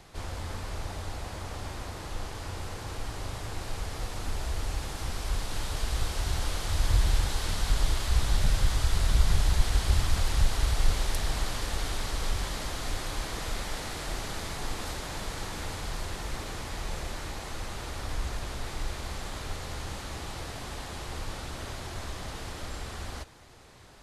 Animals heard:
Black-capped Chickadee